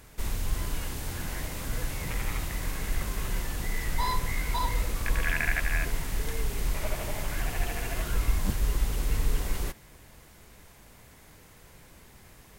Scottish Highland
This is what I would call propper "field"-recording. This track was
recorded in the middle of April 2007 in Perthshire / Scotland. It all
sounds pretty scottish to me.
The gear I used was an AT 822 microphone with a windshield, a Prefer preamp and the Sony TCD - D 8 DAT recorder with the SBM device.